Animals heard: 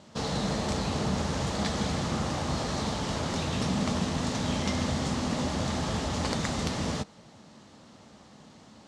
unidentified bird